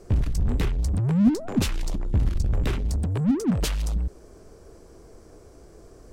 mushroom disco
loop, breakbeat, distortion